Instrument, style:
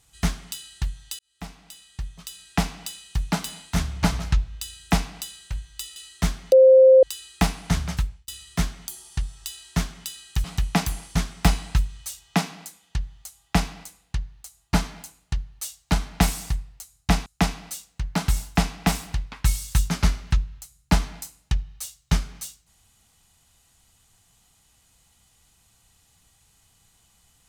drum kit, rock